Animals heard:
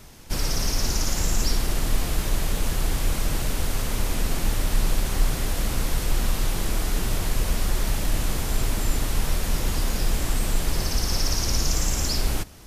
Blackburnian Warbler, Golden-crowned Kinglet, Northern Parula